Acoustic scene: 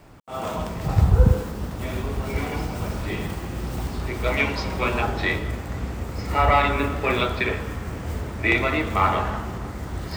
residential area